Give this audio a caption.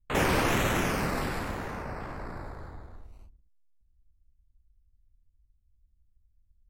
SFX Explosion 16
retro video-game 8-bit explosion
8-bit, explosion, retro